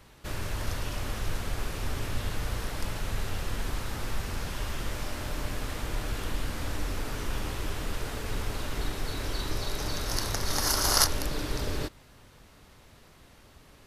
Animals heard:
Ovenbird